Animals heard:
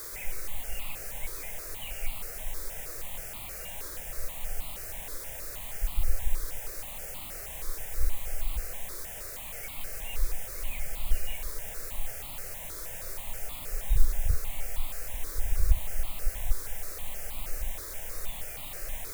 American Robin, Blue Jay, Wood Thrush